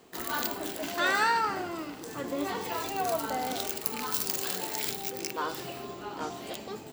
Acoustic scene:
cafe